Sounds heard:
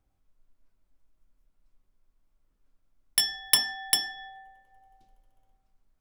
chink and clink, glass